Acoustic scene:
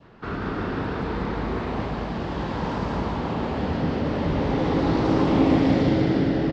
street